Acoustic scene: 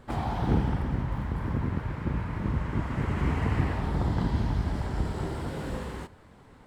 street